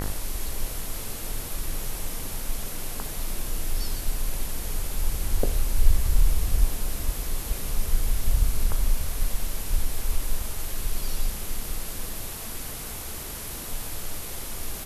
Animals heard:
Hawaii Amakihi